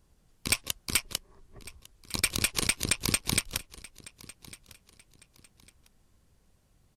recorded with an olympus recorder my gun being fired out of bullets
automatic, bullets, empty, gun, out